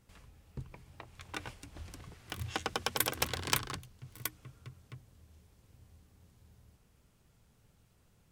chair sitting 2
By request.
Foley sounds of person sitting in a wooden and canvas folding chair. 2 of 8. You may catch some clothing noises if you boost the levels.
AKG condenser microphone M-Audio Delta AP
wood, creek, soundeffect, chair, sit, foley